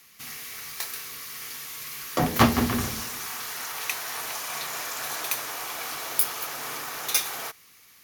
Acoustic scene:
kitchen